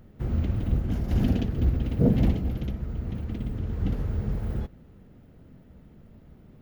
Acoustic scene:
bus